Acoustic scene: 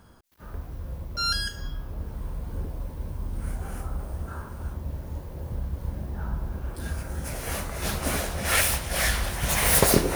elevator